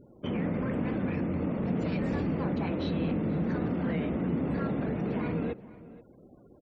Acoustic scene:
subway